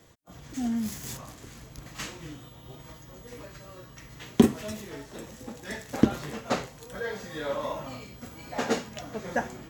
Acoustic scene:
restaurant